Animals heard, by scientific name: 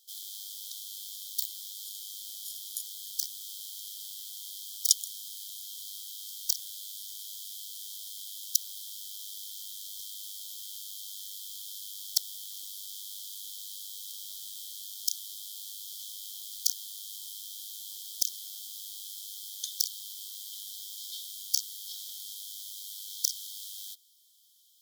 Poecilimon hamatus